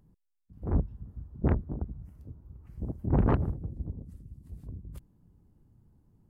Recorded using a zoom h2n recorder. Strong wind. Edited in audacity.